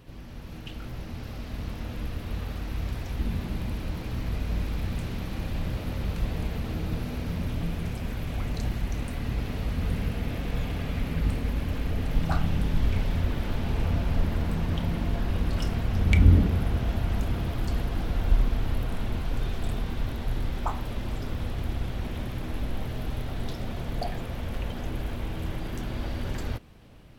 LLuvia gotas terraza
grabación después de un día de lluvia
gotas, lightning, lluvia, rain, raindrops, raining, Terrace, terraza, thunder, thunderstorm, ver, weather